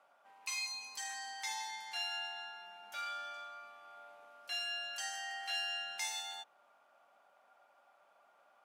A recording of a carillon clock (automated musical bell ringing) in the Fountain Centre, Belfast. This one is called the Alice Clock, came from Hamburg and was installed in 2000. It is comprised of 24 bells and includes a show of animated figures based on the characters of Lewis Carroll's Alice in Wonderland.
This was very much a spontaneous grab using a small Sony A10. The recording is abbreviated on account of unusable sections with wind interference. I will try and go back and get a better recording using better equipment some time. The clock chimes every hour during the day, playing a different tune each time.